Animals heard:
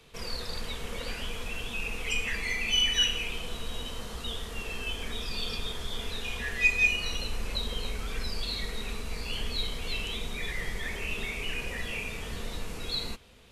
Apapane, Red-billed Leiothrix